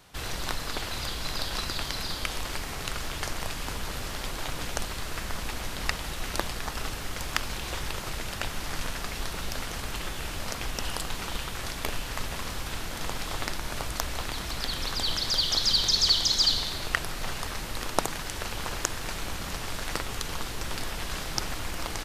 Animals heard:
Ovenbird